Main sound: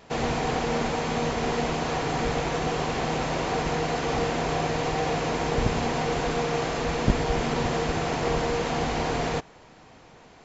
fan